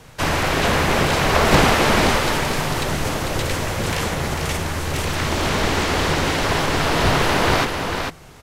field recording during a walk at the beach on the island of langeoog, north sea / lower saxony. recorded with zoom h2.